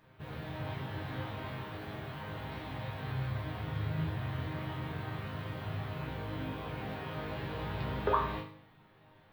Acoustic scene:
residential area